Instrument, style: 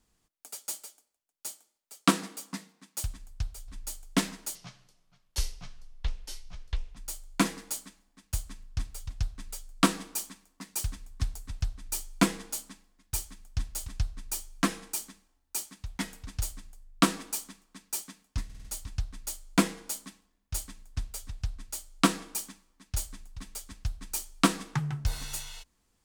drum kit, hiphop